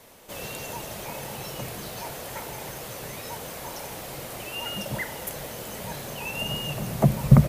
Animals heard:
Blue-naped Mousebird